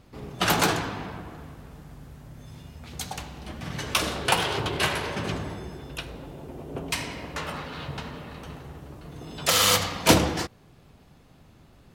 Flipperi, peliautomaatti / Pinball, an old pinball machine, 1960s, mechanical playing sounds in an echoing hall
Flipperi, 1960-luku. Mekaanisia peliääniä isossa kaikuvassa tilassa.
Paikka/Place: Suomi / Finland / Helsinki, Natsa (Nylands Nation)
Aika/Date: 17.02.1970
Field-Recording, Device, Games, Yle, Laitteet, Laite, Pelaaminen, Suomi, Peli, Pelit, Yleisradio, Pinball-game, Finland, Game, Arcade-game, Peliautomaatti, Finnish-Broadcasting-Company, Soundfx, Tehosteet